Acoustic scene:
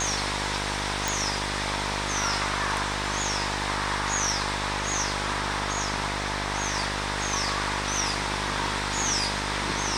park